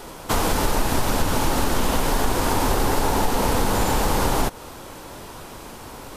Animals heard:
Brown Creeper